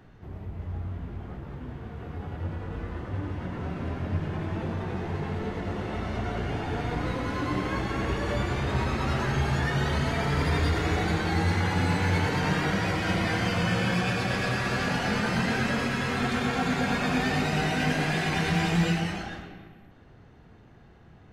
Here's a scary horror violin build-up I made for any of your horror activities!
This sound was made with the mick_gordon_string_efx.sf2 soundfont.